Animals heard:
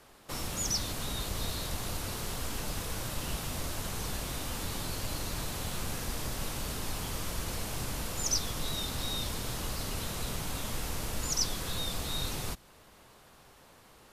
Mountain Chickadee, Yellow-rumped Warbler